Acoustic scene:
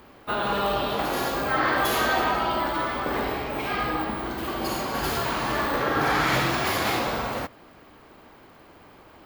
cafe